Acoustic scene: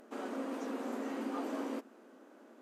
bus